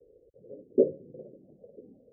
Old door open
A realistic, old opening door sound, for example RPG, FPS games.